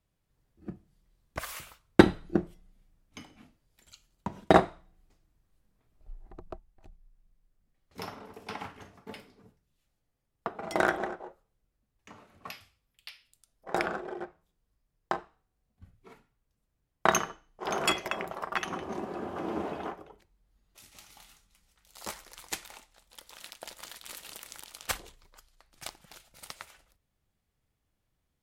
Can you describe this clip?
Organising my food cupboard. Placing jars and food packets on the kitchen counter